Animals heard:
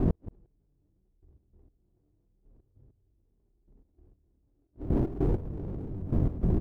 Veery